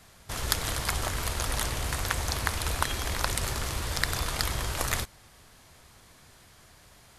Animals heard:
Wood Thrush